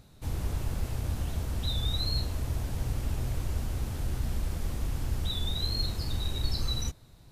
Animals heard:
Eastern Wood pewee, Winter Wren